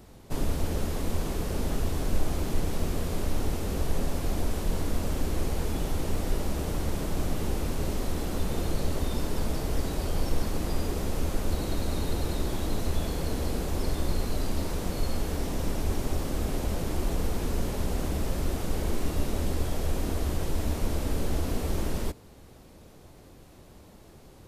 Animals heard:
Hermit Thrush, Winter Wren